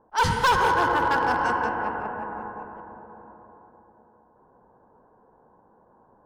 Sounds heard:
laughter, human voice